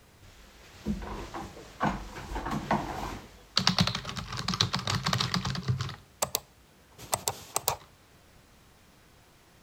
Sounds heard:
keyboard typing